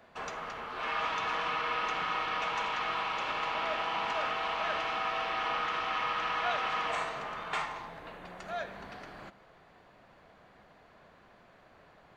cranes of babin kuk dubrovnik 050516
Ambience of the Cadinala Stepinca street in Lapad district in Dubrovnik. Sounds of working cranes on the Babin Kuk hill (the new hotel construction).